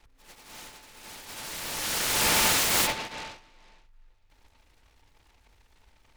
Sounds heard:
bowed string instrument, musical instrument, music